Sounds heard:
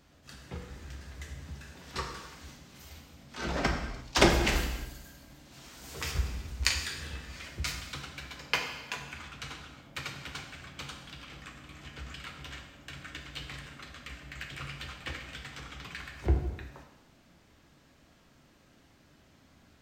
keyboard typing, window open close